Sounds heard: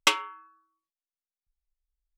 snare drum, drum, percussion, musical instrument, music